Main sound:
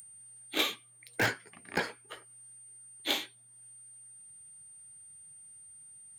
sigh